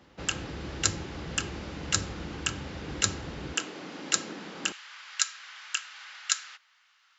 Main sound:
valve